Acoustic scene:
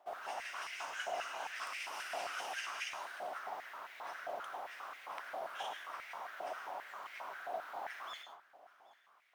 park